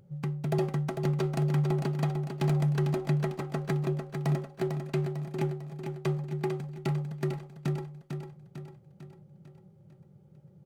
Ceramic Djembe Jamming Small Room
Improvising on an African drum. Should be OK to cut up, sample, loop. Placed the Zoom H2n recorder below it on the floor.